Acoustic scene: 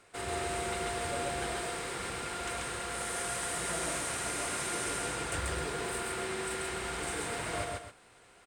subway